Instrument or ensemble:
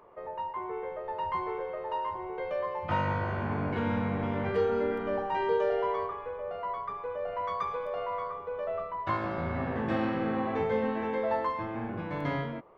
solo piano